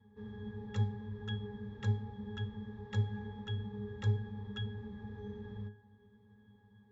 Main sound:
valve